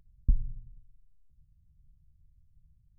See description of Thud_3_Dry -- this is it with a short reverb mixed in at relatively high volume.
A thud is an impulsive but very short low frequency sweep downward, so short that you cannot discern the sweep itself. I have several thuds in this pack, each sounding rather different and having a different duration and other characteristics. They come in a mono dry variation (very short), and in a variation with stereo reverb added. Each is completely synthetic for purity, created in Cool Edit Pro. These can be useful for sound sweetening in film, etc., or as the basis for a new kick-drum sample (no beater-noise).